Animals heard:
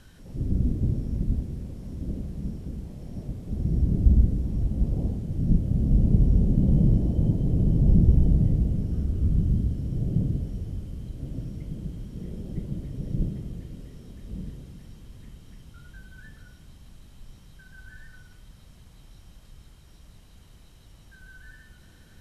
Long-tailed Manakin